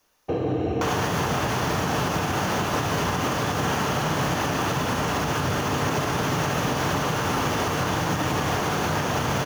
signalsounds for dark scary sound design